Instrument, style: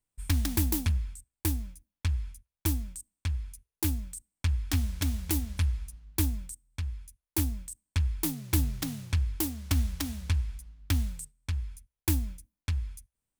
drum kit, rock